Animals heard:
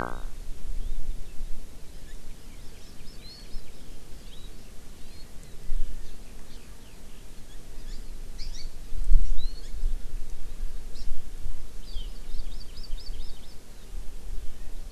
Hawaii Amakihi